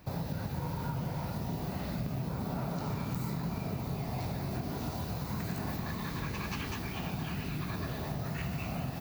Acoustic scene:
park